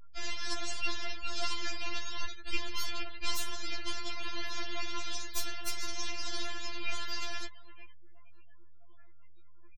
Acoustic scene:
park